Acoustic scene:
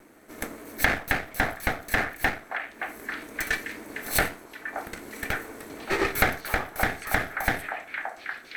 kitchen